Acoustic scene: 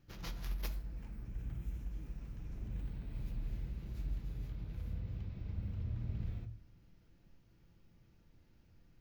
bus